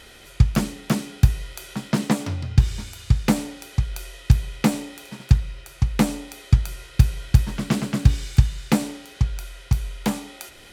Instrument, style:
drum kit, rock